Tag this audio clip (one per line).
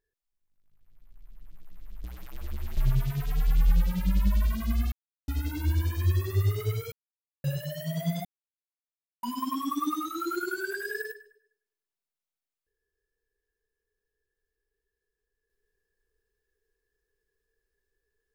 ambience
ambient
edm
electronic
fx
ghostly
impacts
loop
music
noise
powerup
riser
sfx
synth